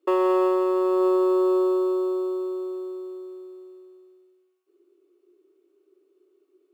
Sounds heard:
acoustic guitar, guitar, plucked string instrument, musical instrument, music